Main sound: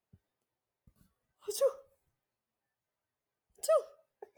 sneeze